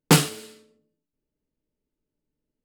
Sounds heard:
snare drum, drum, percussion, musical instrument, music